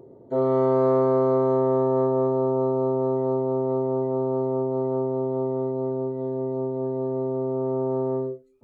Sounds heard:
wind instrument and woodwind instrument, musical instrument, music